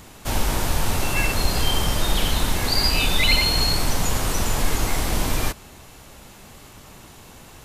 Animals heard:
Blackburnian Warbler, Blue-headed Vireo, Eastern Wood pewee, Hermit Thrush, White-breasted Nuthatch, Wood Thrush